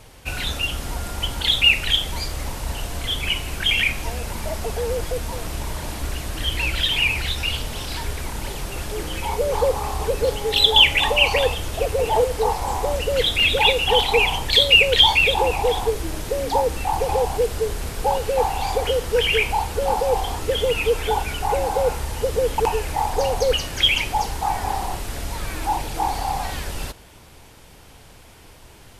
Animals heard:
Common Bulbul, Lawrence's Goldfinch, Red-eyed Dove, Ring-necked Dove